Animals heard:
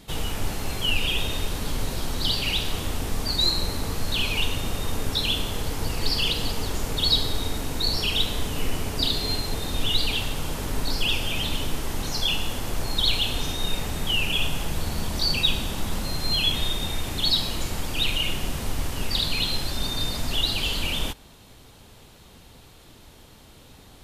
Black-capped Chickadee, Chestnut-sided Warbler, Red-eyed Vireo